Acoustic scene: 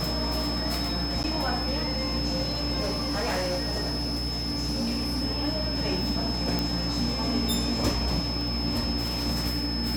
cafe